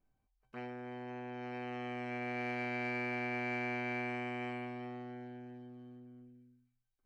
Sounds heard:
wind instrument and woodwind instrument, musical instrument, music